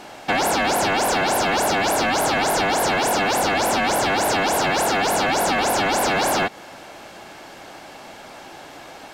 Experimental QM synthesis resulting sound.